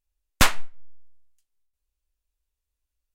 Sound of shooting with a 8mm Flobert pistol. Recorded in a wine-cellar using Rode NT4 -> custom-built Green preamp -> M-Audio MicroTrack. Unprocessed.
8mm, fire, flobert, pistol, shot, wine-cellar